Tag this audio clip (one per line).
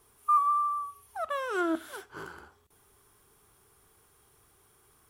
air
blowing